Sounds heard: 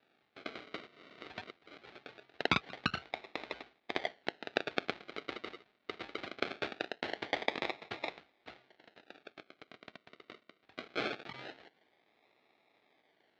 keyboard typing